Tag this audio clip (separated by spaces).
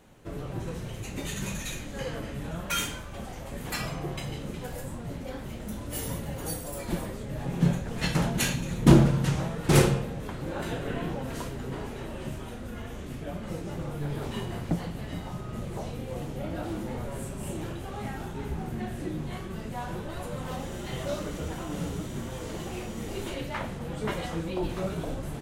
cafe france lunch paris parsian